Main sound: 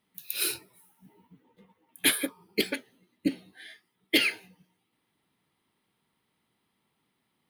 cough